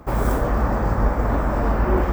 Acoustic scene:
residential area